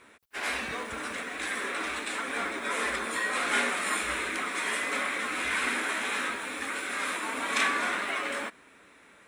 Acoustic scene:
restaurant